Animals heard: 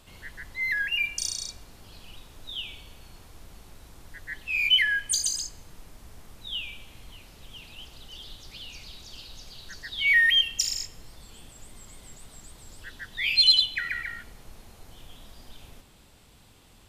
Black-and-white Warbler, Black-throated Green Warbler, Blue Jay, Ovenbird, Red-eyed Vireo, Scarlet Tanager, Veery, Wood Thrush